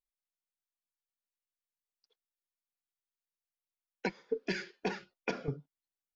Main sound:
cough